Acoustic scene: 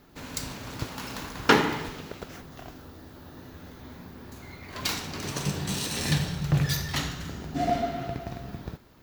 elevator